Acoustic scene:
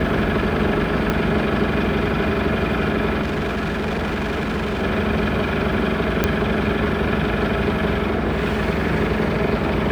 street